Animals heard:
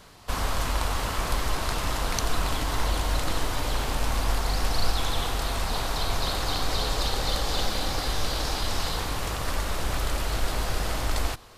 Mourning Warbler, Ovenbird